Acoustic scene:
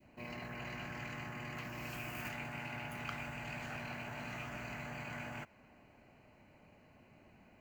kitchen